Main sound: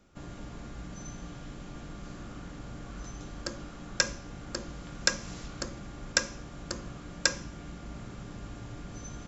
valve